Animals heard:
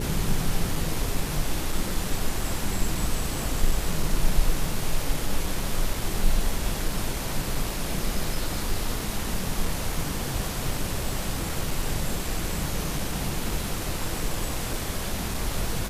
Golden-crowned Kinglet